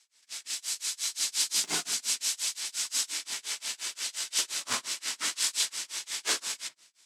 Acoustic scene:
restroom